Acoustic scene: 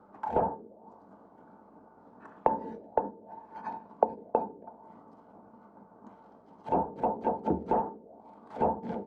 kitchen